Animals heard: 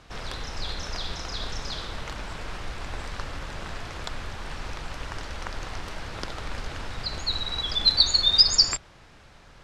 Ovenbird, Winter Wren